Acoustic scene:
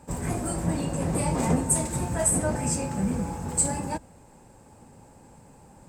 subway